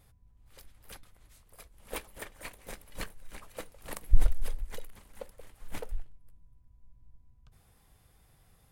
jangling a bag jingle bells yes